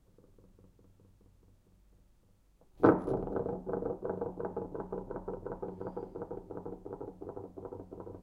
the noise of one pebble rolling rhythmically on another. PCM M10 recorder, internal mics